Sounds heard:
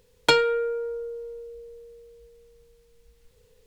plucked string instrument, musical instrument, music